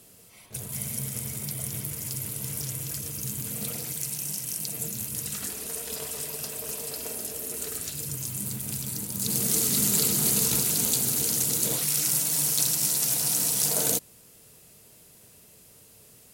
Running water from tap
catering, stereo, tap, water